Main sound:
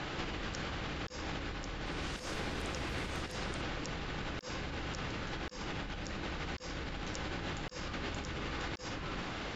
valve